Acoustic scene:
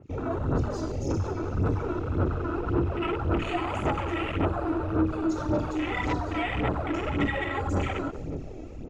subway station